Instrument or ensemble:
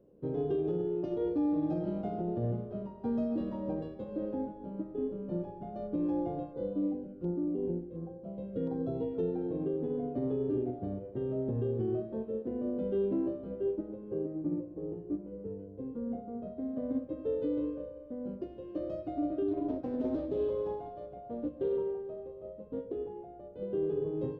solo piano